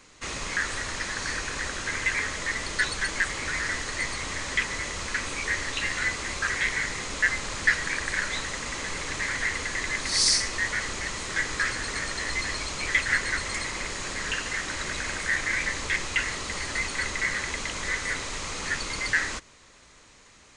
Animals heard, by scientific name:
Boana bischoffi, Boana leptolineata, Sphaenorhynchus surdus